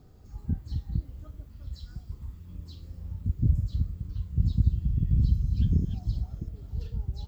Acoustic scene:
park